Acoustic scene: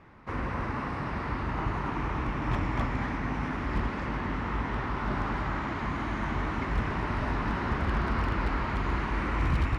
street